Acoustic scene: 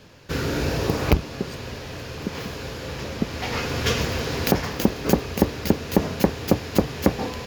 kitchen